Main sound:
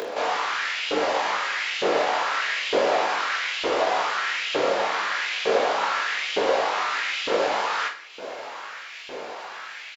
fan